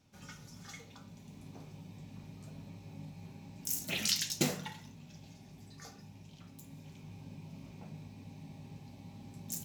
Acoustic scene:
restroom